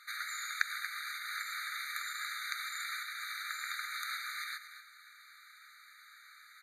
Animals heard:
Brown Creeper